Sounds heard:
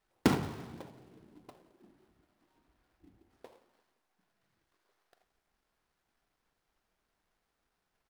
fireworks, explosion